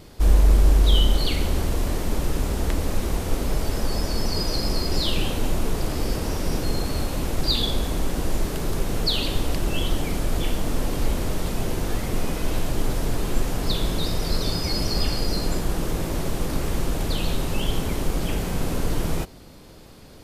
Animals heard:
Black-throated Green Warbler, Blue-headed Vireo, Red-breasted Nuthatch, Yellow-rumped Warbler